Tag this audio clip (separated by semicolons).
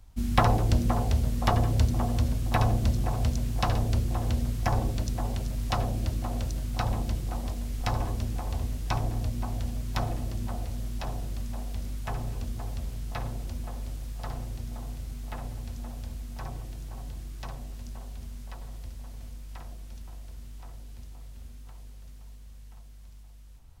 drums; play